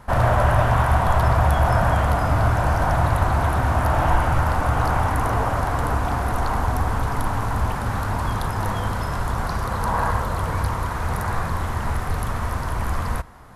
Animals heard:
Song Sparrow